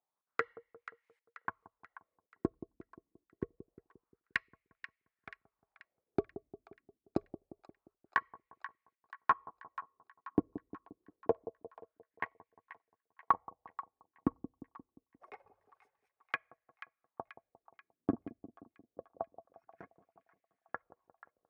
golpes en madera
madera, close-up, percussive